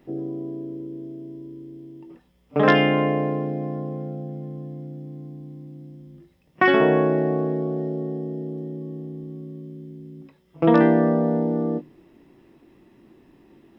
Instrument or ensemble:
electric guitar